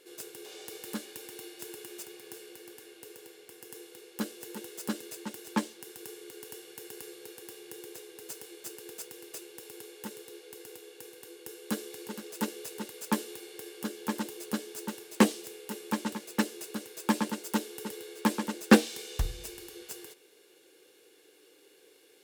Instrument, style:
drum kit, jazz